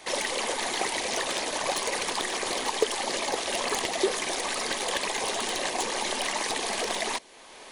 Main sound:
stream or river